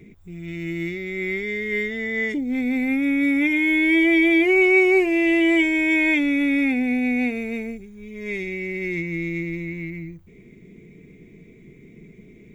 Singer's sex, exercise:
male, scales